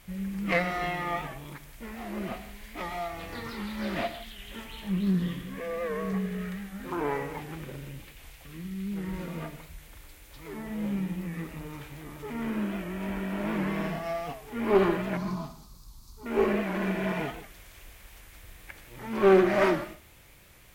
Karhut syövät ja murisevat / Bears eating and growling in a zoological park, brown bear. Spring, birds in the bg.
Karhut syövät, tuhinaa ja maiskutusta, tassuttelua lumessa. 40" alkaen voimakkaampaa ääntelyä, mylvimistä ja murinaa. Lopussa tassuttelua. Taustalla vähän alkukevään lintuja, hyvin vähäistä vaimeaa liikennettä.
Paikka/Place: Suomi / Finland / Ähtäri (eläinpuisto)
Aika/Date: 22.04.1975